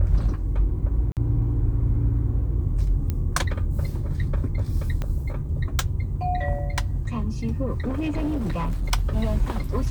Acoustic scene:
car